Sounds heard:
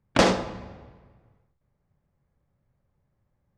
explosion